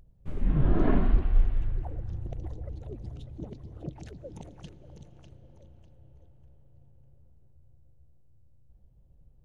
titleflight-bubbling-liquid-splatter
Two wooshes and a bubbling cauldron.
bubble, bubbling, carbonated, liquid, mush, potion, squish, titleflight, wide